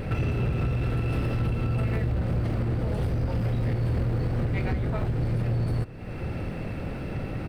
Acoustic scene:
subway